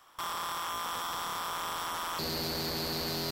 Robot Malfunction
digital, modular